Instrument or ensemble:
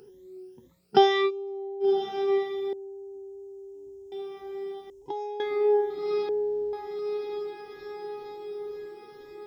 electric guitar